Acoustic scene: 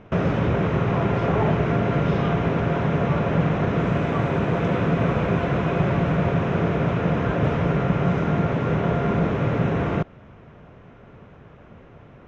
subway